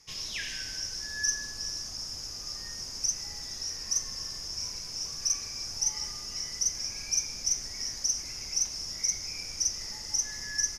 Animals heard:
Black-faced Antthrush, Gray Antbird, Hauxwell's Thrush, Purple-throated Euphonia, Screaming Piha, Spot-winged Antshrike